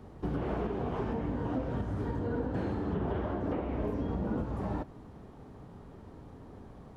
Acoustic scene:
cafe